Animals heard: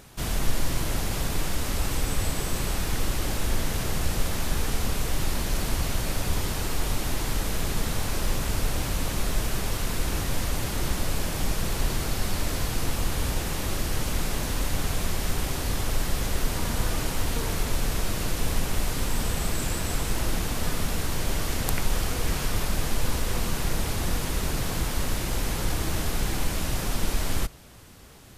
Golden-crowned Kinglet